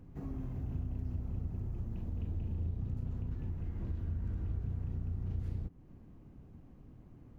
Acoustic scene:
bus